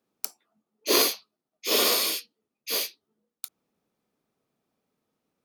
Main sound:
sniff